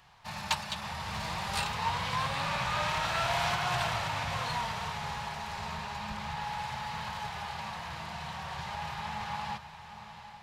Sound of tractor on landfill using lifter. Recorded on Zoom H4n using RØDE NTG2 Microphone. No post processing.